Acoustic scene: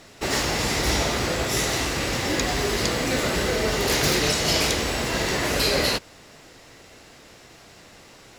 crowded indoor